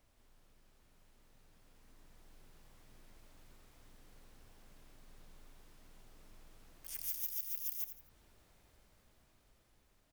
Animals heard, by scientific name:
Parnassiana gionica